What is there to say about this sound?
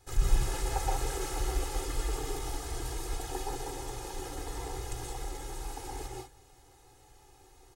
Egg drop soup being prepared. Egg is cracked, followed by cooking and sizzling sound.
egg-drop, cooking, egg